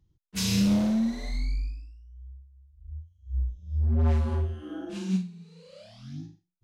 BLASTING, FLABBY, SPACE, FLY-BY. Outer world sound effect produced using the excellent 'KtGranulator' vst effect by Koen of smartelectronix.